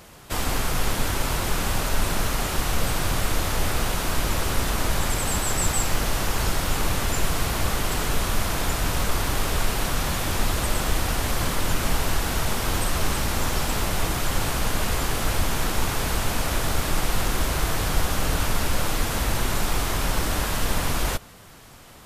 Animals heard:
Golden-crowned Kinglet